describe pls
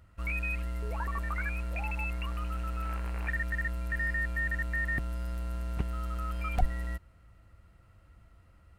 This is a recording of a lot of morse code conversations on the 40 meter band of Amateur radio.
Mainly between 7 - 7.012 MHZ using LSB, USB, CW wide, CW narrow, and AM filters.
I used a Yeasu FT-757GX transceiver
I mainly recorded this because I thought the AM filter on the morse code sounded very unique and space like.
Also the buzz is from the computer's sound card impurity being amplified through the transceiver, this is not easy to fix.
Recorded on 3:50 UTC 2013-11-2